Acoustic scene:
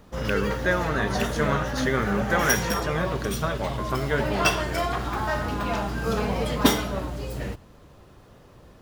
restaurant